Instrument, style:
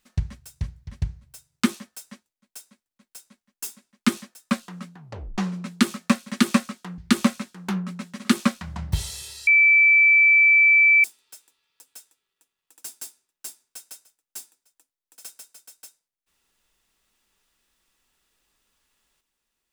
drum kit, hiphop